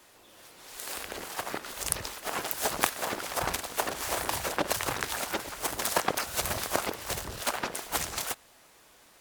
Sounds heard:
run